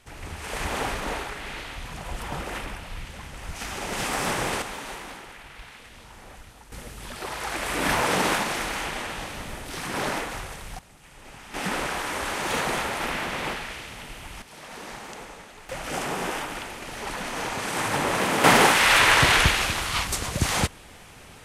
Waves recorded at Alkai beach, Seattle WA
environmental-sounds-research, atmosphere, seattle, water, space, sea